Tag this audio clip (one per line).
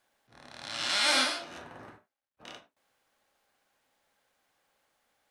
floor
creaky
squeak
wood
house
rocking-chair
hallway
settling
creak
floorboards
haunted
door
boards
wooden
chair
rocking
creaking